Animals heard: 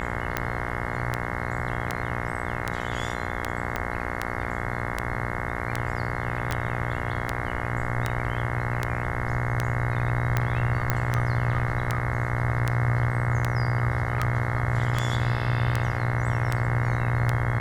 Blue Jay, Canada Goose, Common Grackle, Gray Catbird, Red-winged Blackbird